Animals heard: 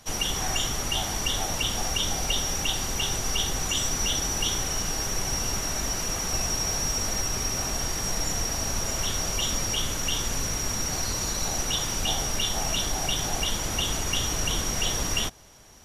Gray Apalis